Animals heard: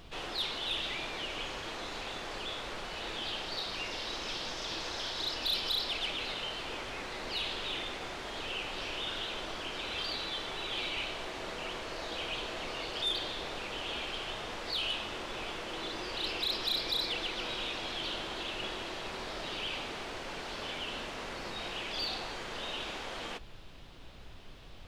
Blue-headed Vireo, Mourning Warbler, Ovenbird, Red-eyed Vireo, Rose-breasted Grosbeak, Veery